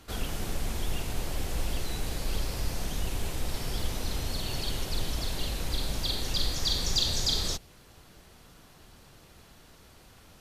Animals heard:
American Crow, Black-throated Blue Warbler, Black-throated Green Warbler, Ovenbird, Red-eyed Vireo